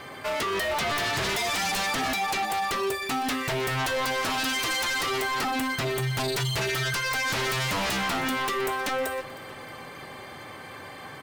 20140525 attackloop 78BPM 4 4 Analog 2 Kit mixdown10
This is a loop created with the Waldorf Attack VST Drum Synth. The kit used was Analog 2 Kit and the loop was created using Cubase 7.5. Each loop is in this Mixdown series is a part of a mixdown proposal for the elements which are alsa inclused in the same sample pack (20140525_attackloop_78BPM_4/4_Analog_2_Kit_ConstructionKit). Mastering was dons using iZotome Ozone 5. Everything is at 78 bpm and measure 4/4. Enjoy!